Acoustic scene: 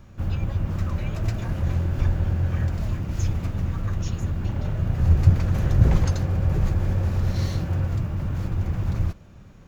car